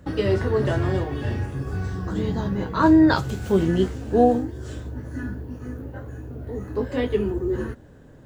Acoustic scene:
cafe